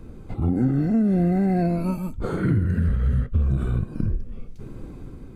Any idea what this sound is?
Just a moaning zombie.
growl, horror, undead